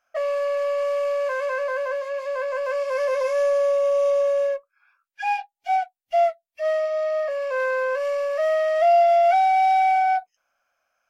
Poorly Played Flute
Poortly played melodies on a wooden flute I snagged from a vendor at a Mayan temple.
lo-fi, poorly-played, wooden-flute